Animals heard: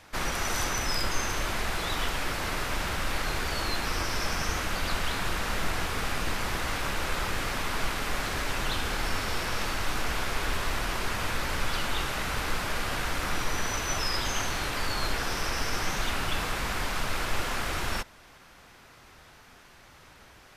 Black-throated Blue Warbler, Black-throated Green Warbler, Red-eyed Vireo